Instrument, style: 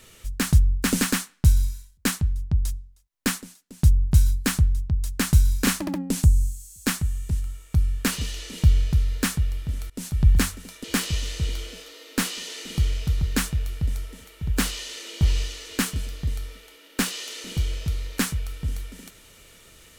drum kit, funk